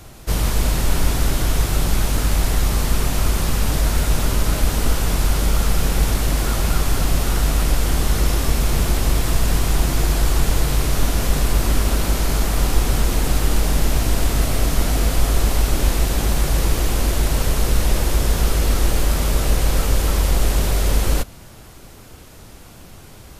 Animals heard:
American Crow